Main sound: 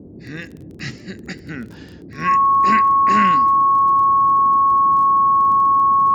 throat clearing